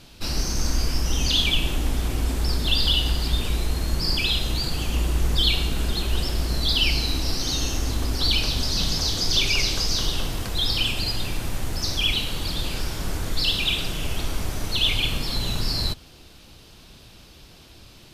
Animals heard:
Black-throated Blue Warbler, Black-throated Green Warbler, Eastern Wood pewee, Ovenbird, Red-eyed Vireo